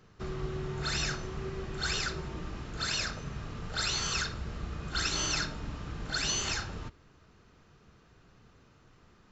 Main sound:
slide rail